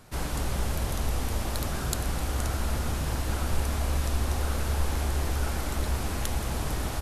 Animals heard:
American Crow